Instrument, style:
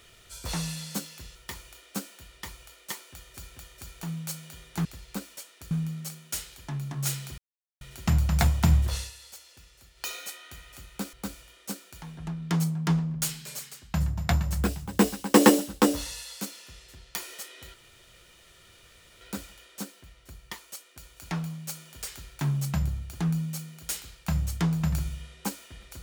drum kit, latin